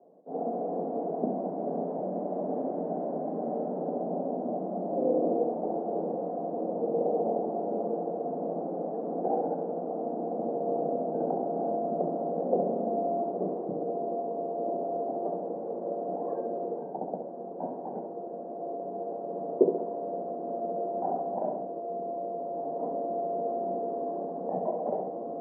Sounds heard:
cutlery dishes, vacuum cleaner